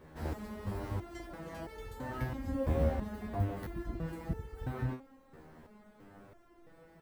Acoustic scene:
residential area